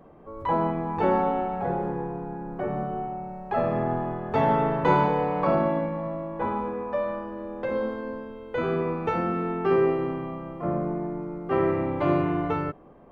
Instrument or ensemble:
solo piano